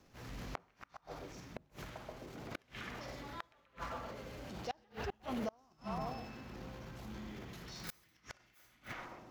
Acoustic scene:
restaurant